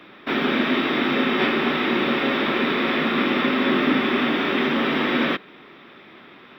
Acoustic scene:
subway